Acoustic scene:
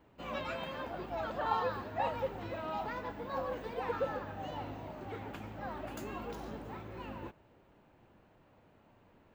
residential area